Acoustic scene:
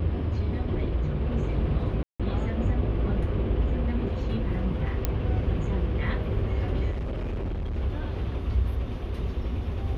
bus